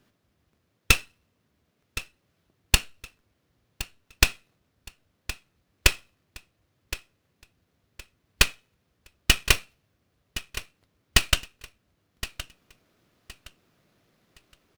A children's castanet
castanet, toy, spanish